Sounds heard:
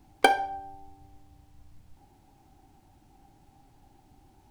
bowed string instrument, musical instrument, music